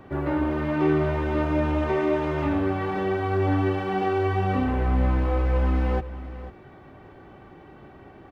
Death of an Octopus - slowed 20 percent
Piano and synthetics, designed by me to be used in your project. This version of the fragment is slowed down 20 percent. This ambient fragment has been one of my favorites and looking forward in sharing it with you guys to see what you can use it for!
*Nicholas The Octopus Camarena*
Nicholas "The Octopus" Camarena
background, fragment, ambient, synthetic, short